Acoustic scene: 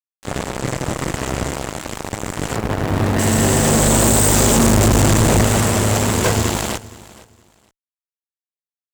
street